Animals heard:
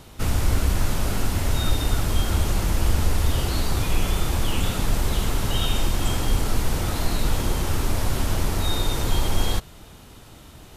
Black-capped Chickadee, Eastern Wood pewee, Scarlet Tanager